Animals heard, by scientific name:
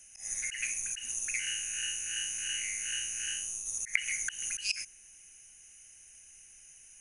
Dendropsophus minutus, Leptodactylus podicipinus, Physalaemus cuvieri, Pithecopus azureus